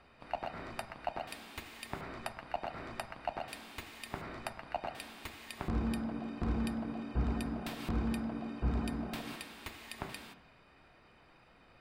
pd auto remix
Pure data patch.
This is a procedural remix of a track by drielnox.
data, pd, pure, remix